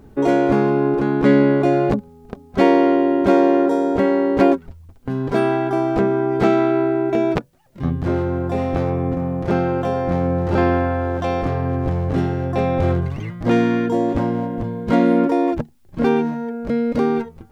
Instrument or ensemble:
acoustic guitar